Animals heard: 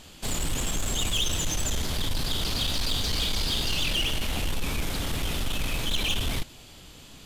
Black-and-white Warbler, Ovenbird, Red-eyed Vireo, Rose-breasted Grosbeak